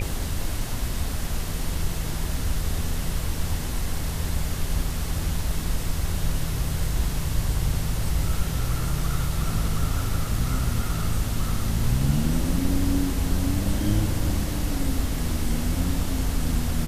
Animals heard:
American Crow